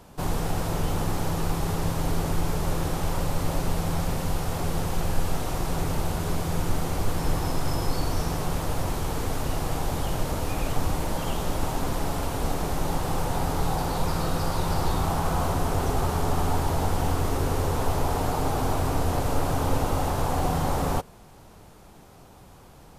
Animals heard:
Black-throated Green Warbler, Ovenbird, Scarlet Tanager